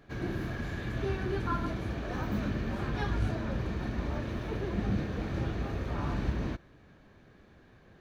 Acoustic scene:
subway